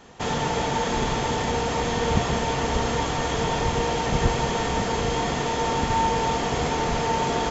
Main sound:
fan